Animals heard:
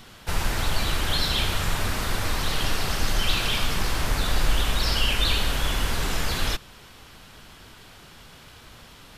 Ovenbird, Red-eyed Vireo